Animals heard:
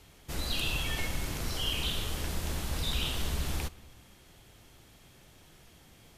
Red-eyed Vireo, Wood Thrush